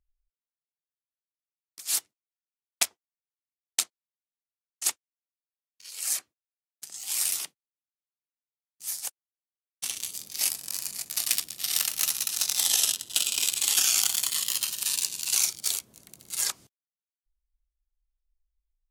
Tearing Paper Index Cards By Hand
Sound effect of paper index cards being torn, by hand, with multiple performances at different speeds and intensities. Recorded on a Neumann KMR 81i into high-end studio preamps.
Trimmed in Pro Tools with a gentle High Pass filter, no other effects added.
tearing, tearing-paper, ripping, sound-effect, paper, tear